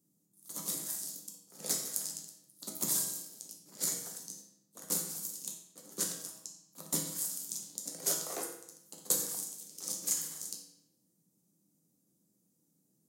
Footsteps Walking On Gravel Stones Slow Pace
Loose, Snow, Outdoors, Concrete, Gravel, Sneakers, Path, Trainers, slow-speed, Sand, Running, Clothing, Rock, Footsteps, Road, Stone, Pavement, Man, Asphalt, Beach, Shoes, Boots, slow-pace, Trousers, Fast, Stones